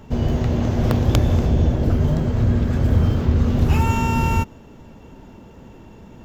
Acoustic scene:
bus